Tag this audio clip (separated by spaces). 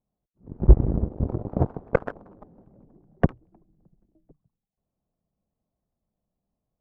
under-water bubbles ocean